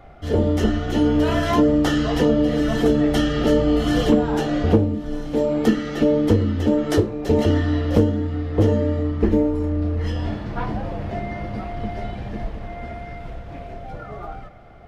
Thailand - Cymbals & Drums
Cymbals, drums, one voice. Folk music outside of Wat Phra That Doi Suthep.
You hear one instrument -besides the drum and the common pair of cymbals- which name I ignore -any help with this will be deeply appreciated!
This instrument apparently is very common in north Thailand and Laos. It consists of cymbals hanging in a wood structure that operates with strings! I mean, a totally alien thing for me.
Sound record it with -sorry- a GoPro camera Hero4, then edited with Audacity.
Ambient, Asia, Buddhism, Chiangmai, Cymbals, Drum, Drums, Folk, Laos, Music, Strings, Temple, Thailand, Traditional